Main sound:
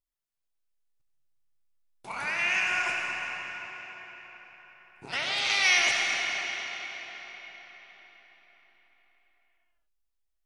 cat meow